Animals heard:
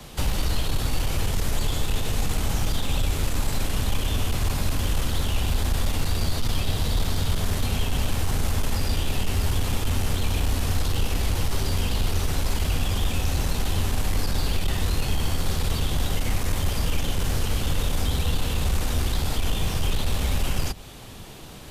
Eastern Wood pewee, Red-eyed Vireo